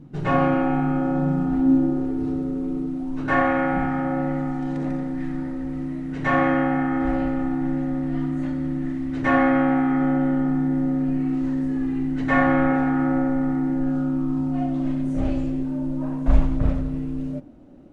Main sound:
bell